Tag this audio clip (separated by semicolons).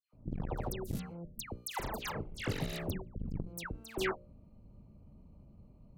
Percussion; Abstract; Loops